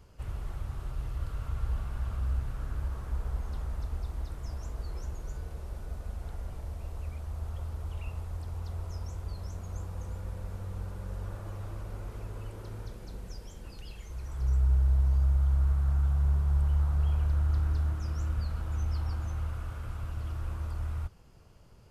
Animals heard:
Collared Sunbird